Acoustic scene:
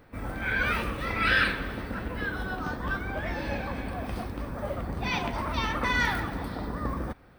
park